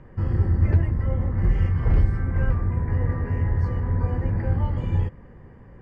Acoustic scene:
car